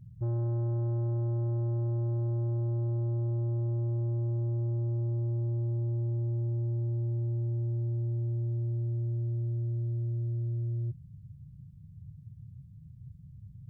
Dist Chr Gmin up
E (6th) string 3rd fret, A (5th) string 1st fret, and D (4th) string, open. Up strum.
chords, rhythm-guitar, distorted-guitar, guitar-chords, distortion, rhythm, distorted